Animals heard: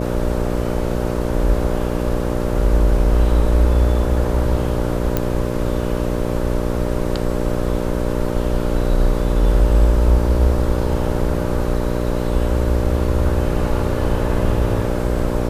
Cedar Waxwing, Red-breasted Nuthatch